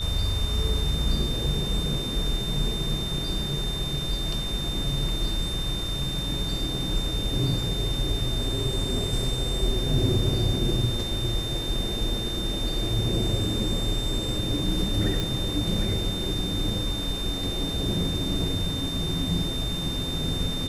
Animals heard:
White-tipped Dove